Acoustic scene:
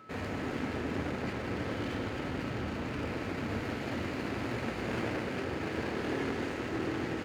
street